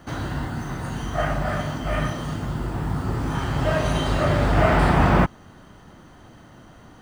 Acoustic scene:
street